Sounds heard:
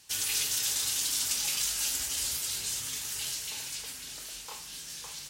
running water